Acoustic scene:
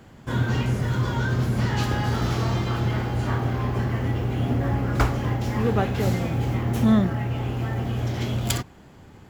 cafe